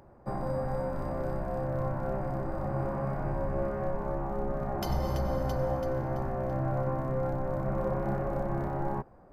Horror ambiance created using Kontakt Player
Horror, Ambient, Drone, Synth, Atmosphere, Ambiance